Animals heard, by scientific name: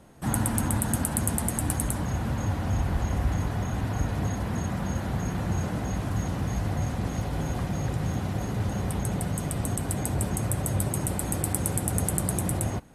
Microcentrum rhombifolium